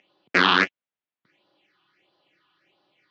Wrong Ball
space, game, Alien